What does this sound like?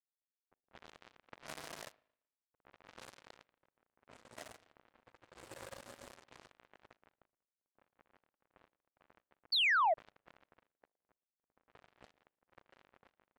Flying a quad copter indoors. Recorded on a Wileyfox Storm phone. About 20 seconds in, some card is ingested into the rotor blades resulting in a crash.